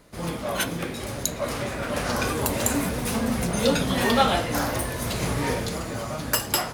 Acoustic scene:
crowded indoor